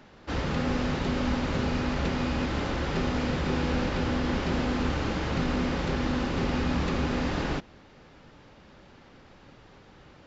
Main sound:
slide rail